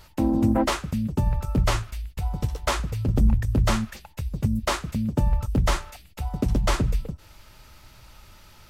A groovy hiphop-ish beat. Unfortunately not a perfect loop but i'm sure you can fix that.
Made with mixcraft 6 and the free samples that are in the software.